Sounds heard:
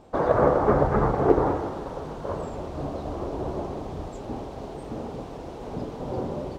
thunder, rain, water, thunderstorm